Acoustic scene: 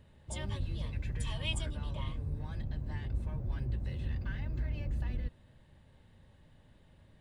car